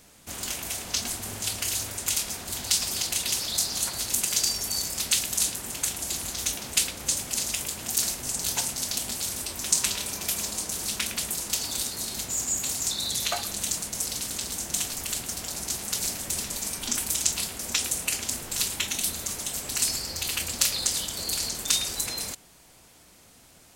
AMB Rain 4824 Se5SP 01
General ambience from a window on a rainy day.
Captured on Se5 matched stereo pair into a Sound Devices 552.
Feline vocals courtesy of Moksha.